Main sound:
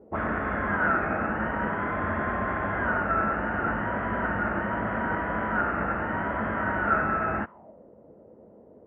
pump